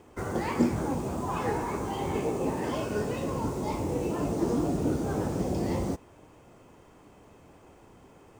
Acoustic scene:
park